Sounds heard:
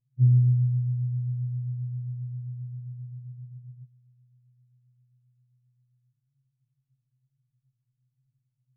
piano, keyboard (musical), musical instrument, music